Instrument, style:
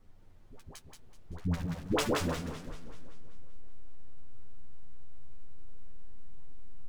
drum kit, jazz